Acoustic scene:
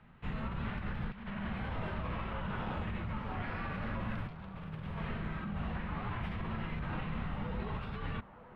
crowded indoor